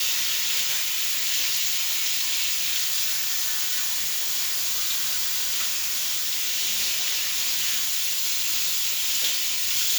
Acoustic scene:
restroom